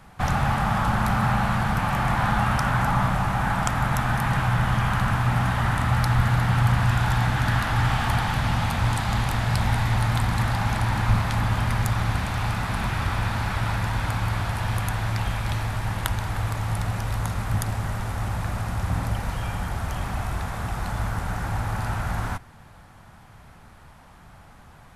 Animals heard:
American Robin